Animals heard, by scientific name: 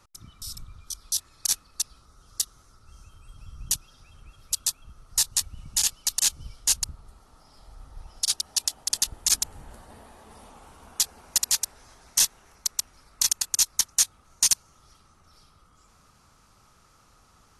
Magicicada cassini